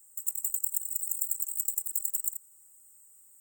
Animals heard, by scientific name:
Decticus albifrons